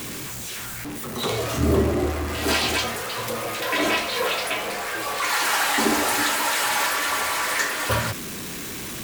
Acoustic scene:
restroom